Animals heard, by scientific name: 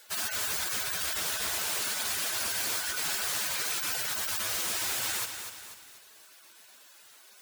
Parnassiana parnassica